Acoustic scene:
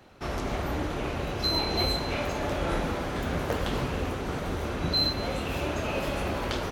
subway station